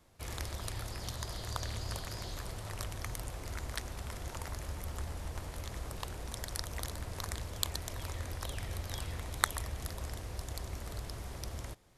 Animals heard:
Northern Cardinal, Ovenbird